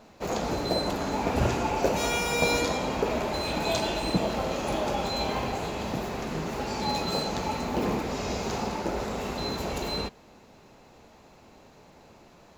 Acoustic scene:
subway station